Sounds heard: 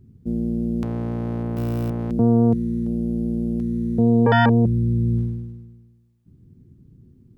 keyboard (musical), musical instrument, music